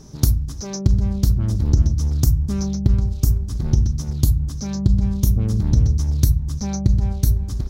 Pattern1var2 Loop2
Just playing around created this loop in Reason 8.
Contains a simple drum pattern that was mashed up through some distortion effects and a few simple notes from a monophonic pseudo-analogue synth.
120 bpm.
120bpm, beat, loop, pseudo-analogue, Reason-8